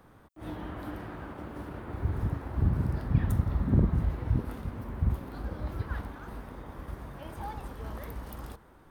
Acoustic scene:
residential area